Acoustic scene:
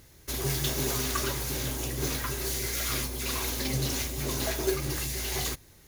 kitchen